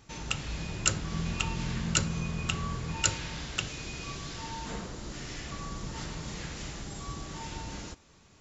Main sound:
valve